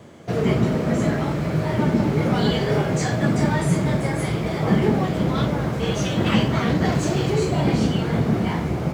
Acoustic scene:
subway